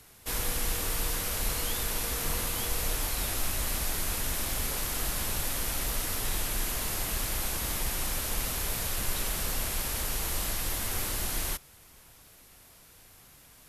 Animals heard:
Eurasian Skylark, Hawaii Amakihi